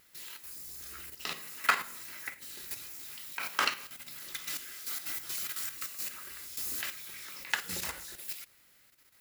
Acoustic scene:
restroom